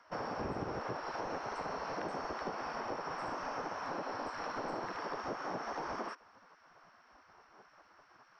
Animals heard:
unidentified bird